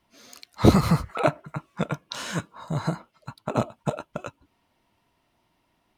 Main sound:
laughter